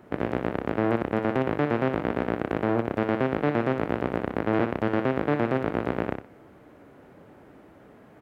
TB303 Made with Acid machine 130BPM
303, acid, bassline, electronic, loop, tb303, tb303squarewave